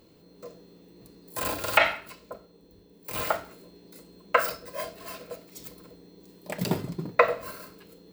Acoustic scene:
kitchen